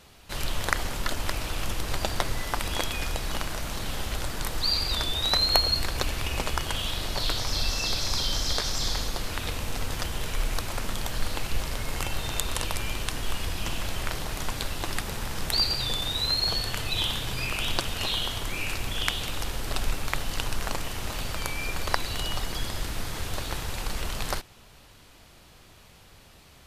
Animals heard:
Eastern Wood pewee, Hermit Thrush, Ovenbird, Scarlet Tanager